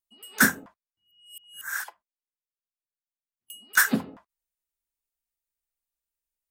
GIRARD Melissa 2020 2021 souffle
I create this sound with everyday objects ! It sounds mechanical and I love it.
Step by step :
- I recorded the sound of my inhaler
- I recorded a zip
- I duplicated it and slow it down
- I added the sound of a piece of metal against a mug
- I reversed all this sound
zip, pulling, pushing, draught, grind, industrial, metallic, zipper, robotic, acceleration, factory, push, mechanical